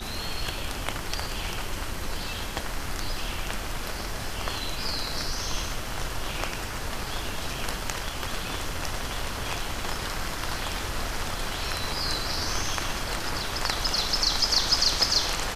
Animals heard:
Black-throated Blue Warbler, Eastern Wood pewee, Ovenbird, Red-eyed Vireo